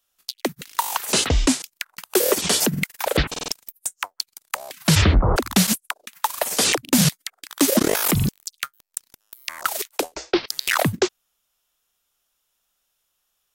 Weird Drum Loop 176bpm
Playing with the pitch on a drum loop, thinking it could be used for drum fills or chopped into percussion. Here's how to make breaks that sound like this (in Ableton) - pick a break, set the warp mode to beats, record the track output to a new track, then play around with the break's pitch knob while recording. In this upload's case I repeated this process for more weirdness.
176bpm, dnb, drum, idm, loop, pitch-shifted, processed, spyre